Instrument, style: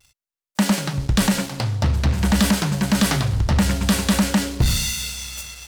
drum kit, soul